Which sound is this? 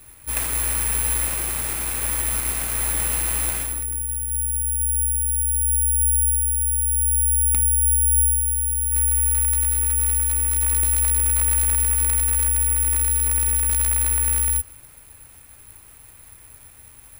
je shaver
Recording of shaving with an electric razor
motor, buzz, shaving